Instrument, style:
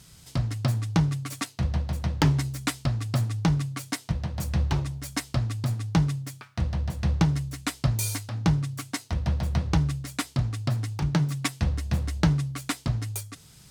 drum kit, latin